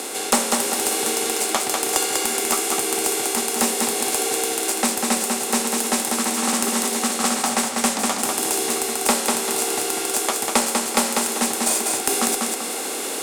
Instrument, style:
drum kit, latin